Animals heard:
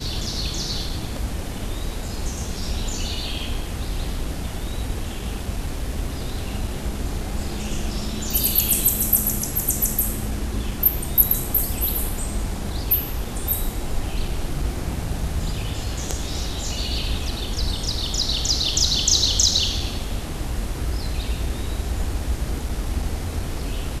Eastern Wood-Pewee, House Wren, Ovenbird, Red-eyed Vireo